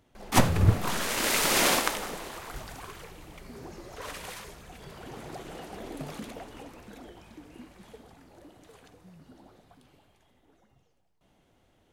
5 meters dive
someone is diving from the 5 meters diving board.
Big splash and water movements.Outdoor pool, birds around.
France, 2012.
Recorded with Schoeps AB ORTF
recorded on Sounddevice 744T
diving, dive, water, pool, diving-board